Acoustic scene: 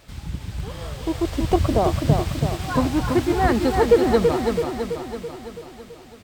park